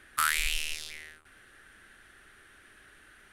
jewharp recorded using MC-907 microphone